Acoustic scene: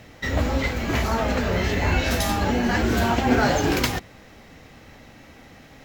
crowded indoor